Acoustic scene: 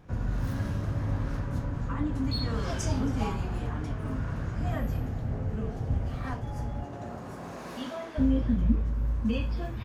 bus